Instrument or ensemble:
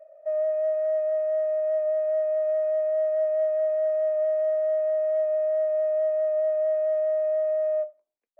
ocarina